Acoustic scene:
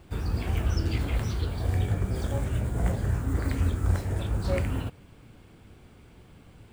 park